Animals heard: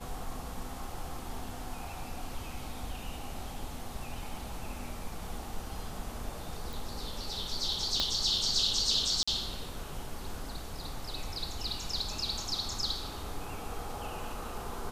American Robin, Ovenbird